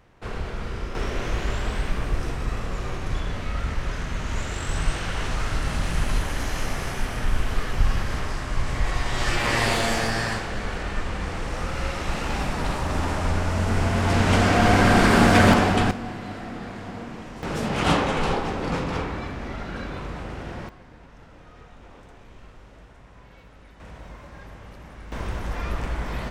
Calidoscopi19 Torre Sagrera 1
Urban Ambience Recorded at Torre Sagrera in April 2019 using a Zoom H-6 for Calidoscopi 2019.
Pleasant, Nature, Simple, Traffic, Calidoscopi19, Monotonous, Quiet, Humans, SoundMap, Sagrera